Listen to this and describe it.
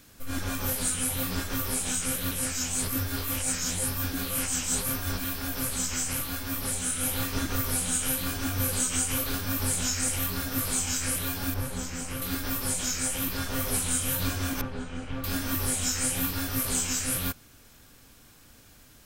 FactoryFusionator 4a: Machinery used to mfg transportation pods for the SynGlybits.
Factory, Fusion, futuristic, sci-fi, strange, synthetic, unusual, weird